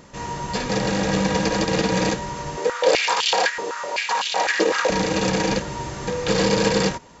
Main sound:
slide rail